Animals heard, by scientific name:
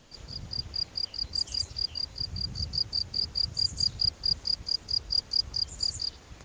Gryllus campestris